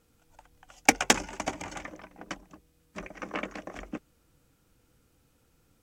Foley: open/close small wooden footlocker. Rummaging through toys.
rummaging, toys, box